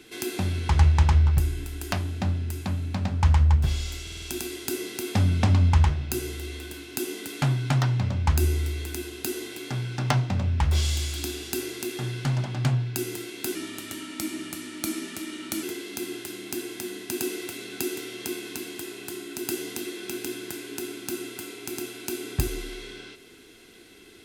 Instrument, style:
drum kit, jazz